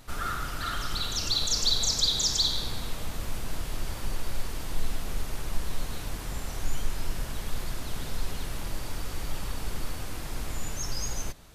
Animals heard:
American Crow, Brown Creeper, Common Yellowthroat, Dark-eyed Junco, Ovenbird